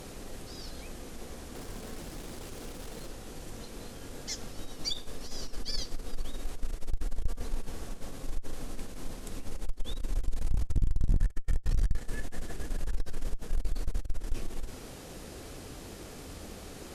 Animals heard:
Erckel's Francolin, Hawaii Amakihi